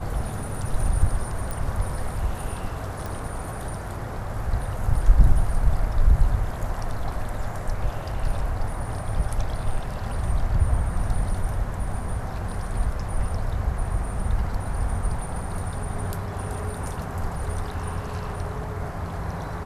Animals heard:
Tufted Titmouse